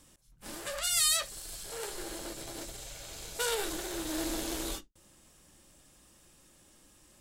Tractor desinflandose
a noise of a ballon
noise, balloon, tractor